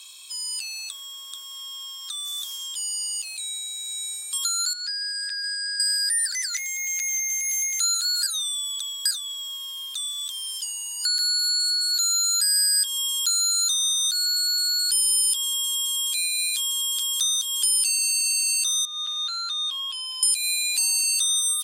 I got this tie for Christmas and the battery was running out, recorded how it sounds.
christmas, field-recording